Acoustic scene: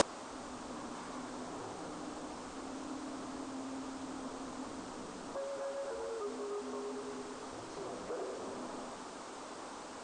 elevator